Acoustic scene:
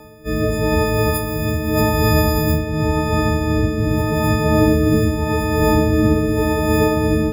subway